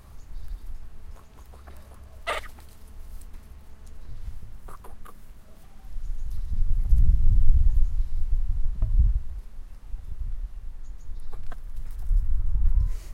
Chicken sounds 1
birds, Chicken